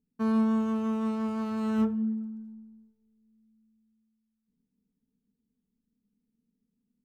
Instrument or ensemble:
contrabass